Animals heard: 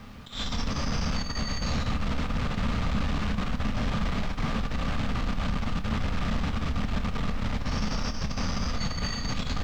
Black-throated Green Warbler, Blackburnian Warbler